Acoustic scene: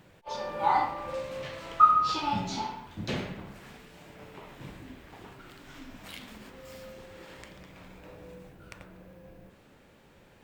elevator